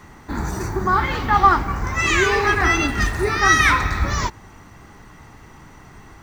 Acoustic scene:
park